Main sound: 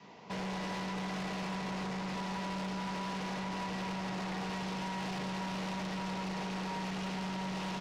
pump